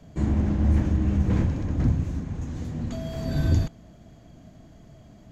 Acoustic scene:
bus